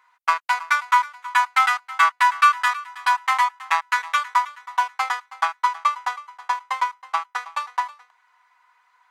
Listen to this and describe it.
TR LOOP 0408
loop psy psy-trance psytrance trance goatrance goa-trance goa